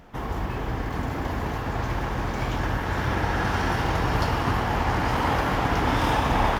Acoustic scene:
residential area